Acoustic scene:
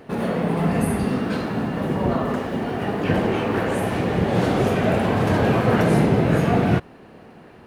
subway station